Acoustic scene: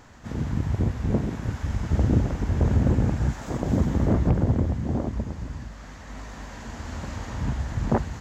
street